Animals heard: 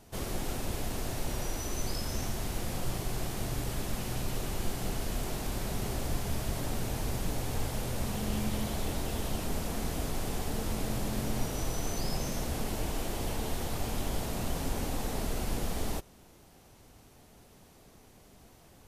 Black-throated Green Warbler, Purple Finch